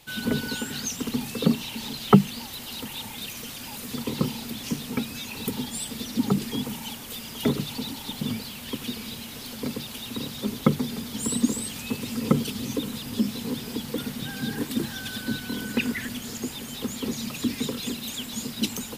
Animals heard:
Red-cheeked Cordonbleu